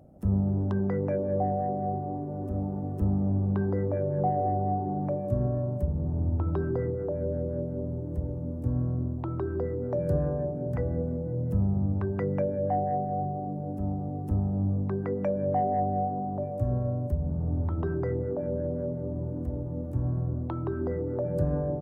85 BPM Lofi Melody Loop
Lofi Melody leftover from one of the official sample packs i'm gearing up to release.